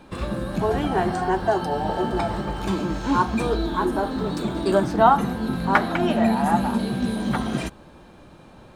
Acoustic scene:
restaurant